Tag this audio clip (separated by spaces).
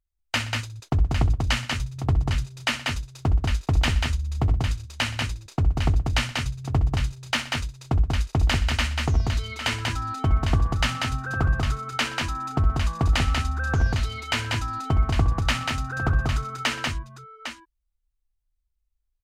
beat hip-hop